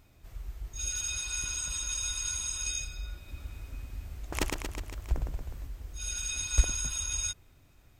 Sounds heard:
bell ringing, footsteps